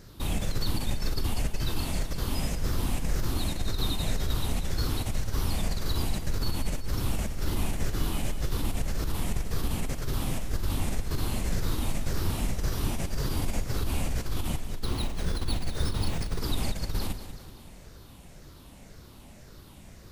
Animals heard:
Black-capped Chickadee, Black-throated Green Warbler, Red-breasted Nuthatch, Swainson's Thrush, Winter Wren